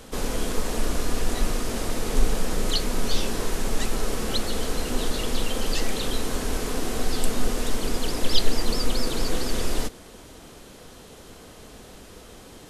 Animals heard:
Hawaii Amakihi, House Finch